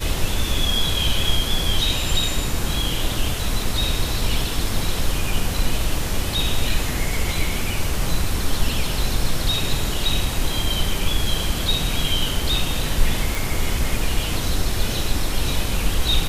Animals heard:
American Robin, Blue Jay, Dark-eyed Junco, Red-breasted Nuthatch, Red-eyed Vireo